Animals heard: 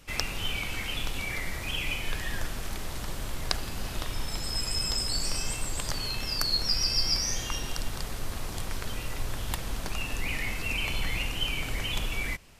Black-and-white Warbler, Black-throated Blue Warbler, Black-throated Green Warbler, Red-breasted Nuthatch, Rose-breasted Grosbeak